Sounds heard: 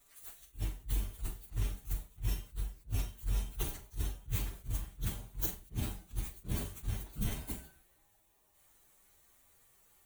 run